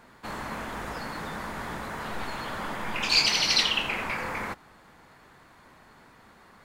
garden nero 6 channel
Recorded with Zoom H2 at 7:30 am. Near street-noice with several birds
6channel, garden